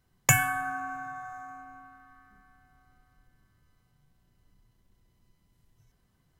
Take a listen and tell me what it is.
This is a bell / chime sound
I hit a bowl to create this sound
Recorded on a Yetti Blue Microphone 2015
ambient, Bell, chime, Ding, Gong, Ping, Ring, Ting